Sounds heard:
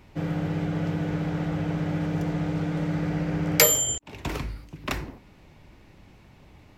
microwave